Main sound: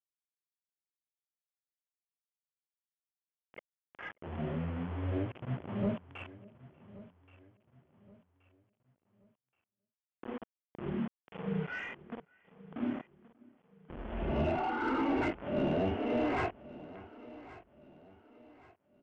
throat clearing